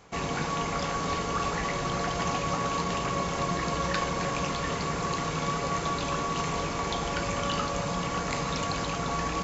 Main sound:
pump